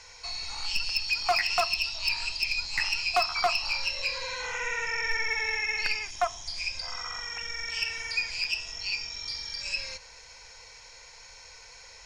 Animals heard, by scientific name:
Dendropsophus minutus, Dendropsophus nanus, Elachistocleis matogrosso, Phyllomedusa sauvagii, Physalaemus albonotatus, Physalaemus nattereri, Pithecopus azureus, Scinax fuscovarius